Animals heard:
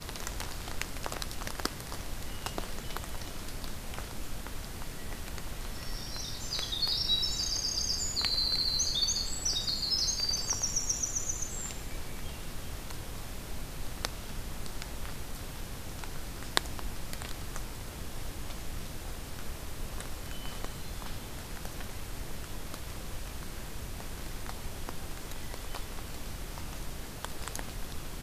Black-throated Green Warbler, Hermit Thrush, Winter Wren